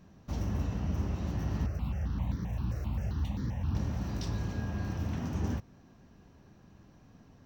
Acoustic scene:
bus